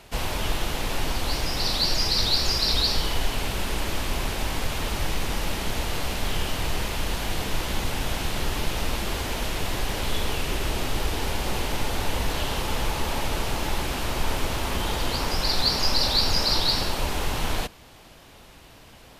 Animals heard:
Common Yellowthroat